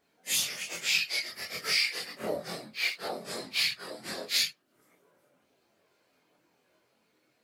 Just a voiced drum pattern I did while testing a microphone. It came out better than I expected.
If you can find a use for it, go nuts.